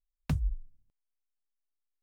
these are drum sounds and some fx and percussions made with zynaddsubfx / zyn-fusion open source synth with some processing mostly eq and compression
drum, drums, drum-synthesis, hit, kicks, one-shot, percs, percussion, percussive, sample, single, snares, synthesis, synthetic, zyn, zynaddsubfx, zyn-fusion